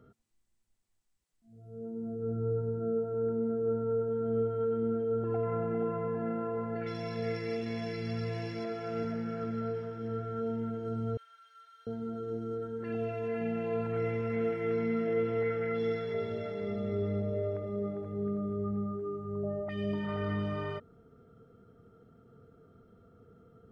relaxation music #12
Relaxation Music for multiple purposes created by using a synthesizer and recorded with Magix studio.
Like it?
atmosphere, electro, music, noise, processed, relaxation, synth